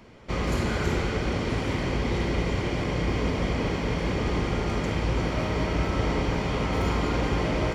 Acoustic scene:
subway station